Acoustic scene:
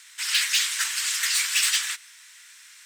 restroom